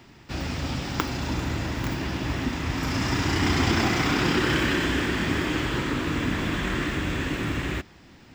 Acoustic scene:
residential area